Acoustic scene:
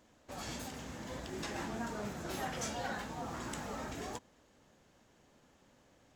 restaurant